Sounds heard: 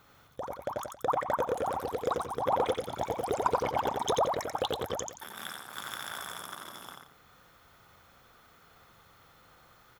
gurgling, water